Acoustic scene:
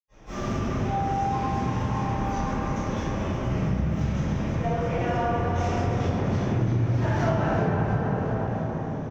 bus